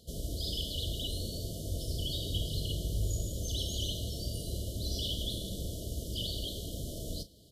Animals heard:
American Crow, Brown Creeper, Eastern Wood pewee, Hermit Thrush, Red-eyed Vireo